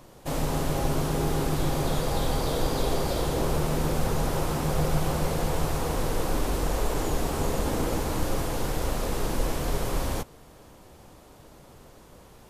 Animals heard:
Bay-breasted Warbler, Ovenbird